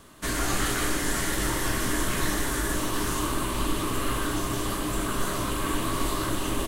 The rumble comes from "pesupallo" that is rolling inside the washing machine.
kallio, listen-to-helsinki, locativesoundws09, sound-diary, torkkelinkuja